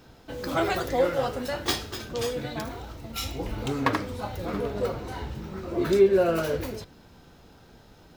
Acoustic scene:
restaurant